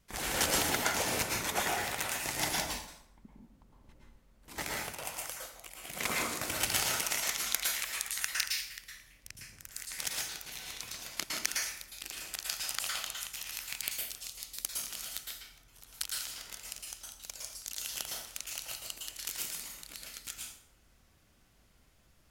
crumpling silver foil
Recording of crumpling a silver foil, already crumpled a few times, therefore a little bit exhausted. Recording done using a Sony PCM-D50